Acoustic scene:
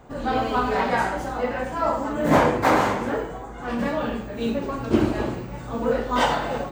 cafe